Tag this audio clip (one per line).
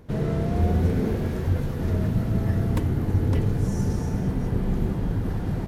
Mexico
traffic
urban
Spanish
car
cell-phone
ambience
street
cars
field-recording